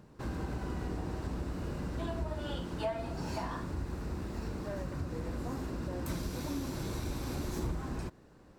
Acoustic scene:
subway